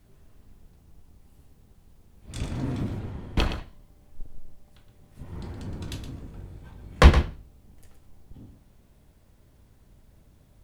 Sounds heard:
drawer open or close, domestic sounds and home sounds